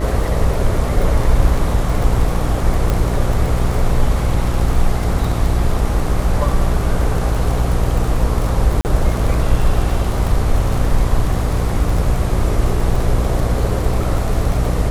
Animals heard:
Canada Goose, Red-winged Blackbird